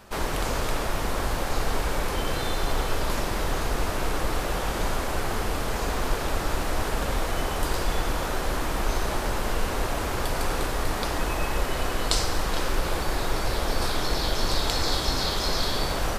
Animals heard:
Hermit Thrush, Ovenbird